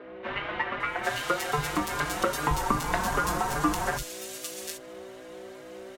This loop recorded from Roland SH-201 synth at 10.11.2016